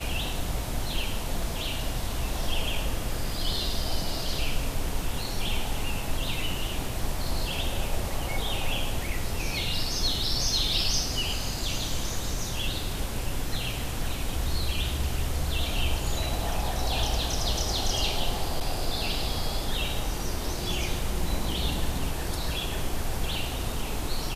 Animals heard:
Black-and-white Warbler, Chestnut-sided Warbler, Common Yellowthroat, Eastern Wood pewee, Ovenbird, Pine Warbler, Red-eyed Vireo, Scarlet Tanager